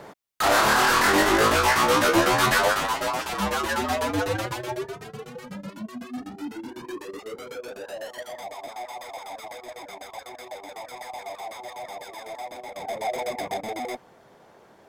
take off riff